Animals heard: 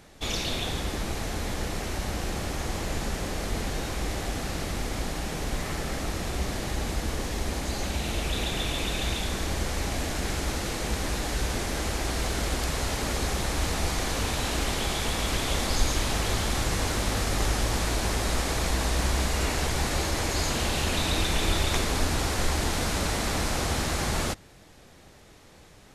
House Wren